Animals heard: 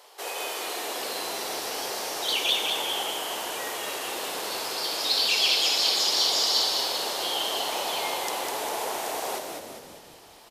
Black-throated Blue Warbler, Ovenbird, Red-eyed Vireo, Wood Thrush